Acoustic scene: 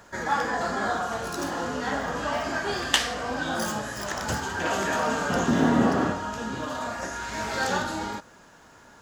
cafe